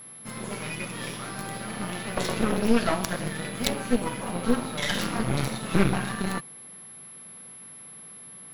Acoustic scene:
crowded indoor